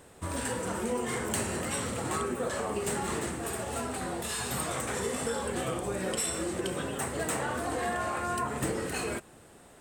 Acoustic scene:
restaurant